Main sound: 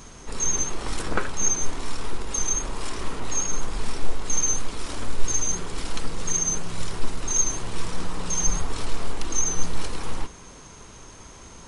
bicycle